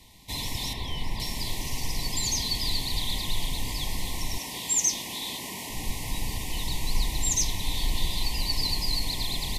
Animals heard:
Green-tailed Towhee, Mountain Chickadee, Mountain Quail, Yellow-rumped Warbler